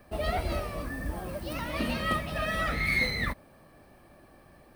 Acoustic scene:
park